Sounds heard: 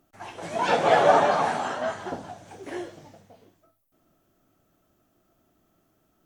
crowd, laughter, human group actions, human voice